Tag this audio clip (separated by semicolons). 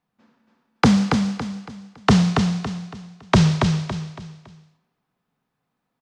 80s; synthesised; drums; tom; synthwave; drum